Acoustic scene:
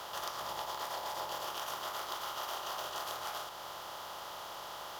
restroom